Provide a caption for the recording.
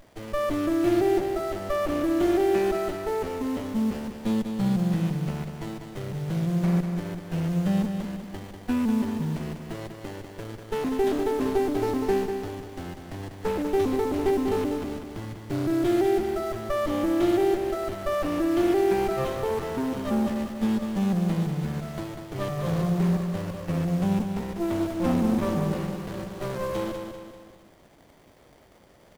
Lost Moon's -=- Anti Gravity Burial
2013, 8bit, blix, chip, cosmic, laboratory-toy-toons, nintendo-sounding